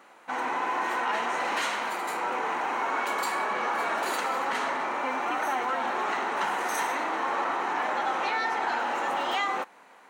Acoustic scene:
cafe